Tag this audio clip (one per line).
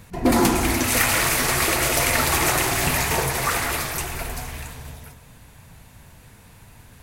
chain-bathroom
WC
UPF-CS14
campus-UPF
bathroom